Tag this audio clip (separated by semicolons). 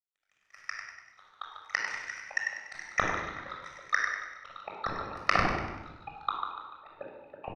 venice; Hydrophone; gondola